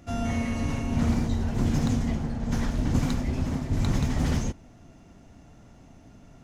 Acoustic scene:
bus